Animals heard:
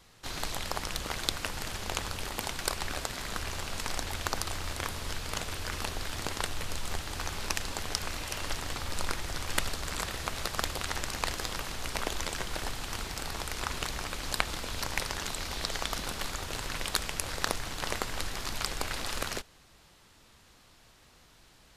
Ovenbird